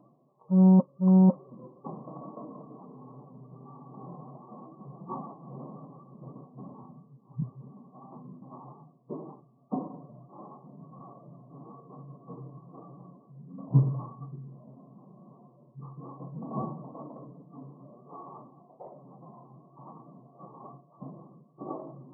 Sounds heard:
door open close, footsteps, light switch, phone ringing, window open close